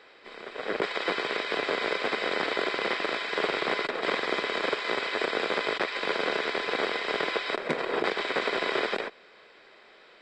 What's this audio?
I recorded a radio that was on no particular station hence the static :)